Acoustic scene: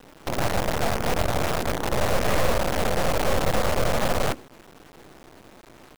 subway